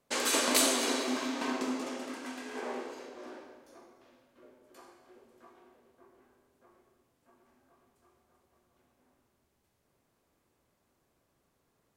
Kicking empty paint can 3
Exactly as described. Kicking a paint can.
paint, kick, mic, can